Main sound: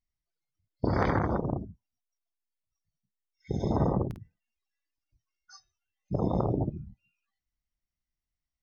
sigh